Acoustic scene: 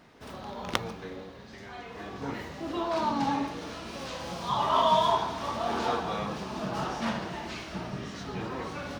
crowded indoor